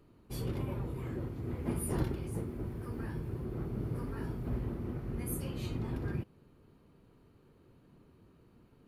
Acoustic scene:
subway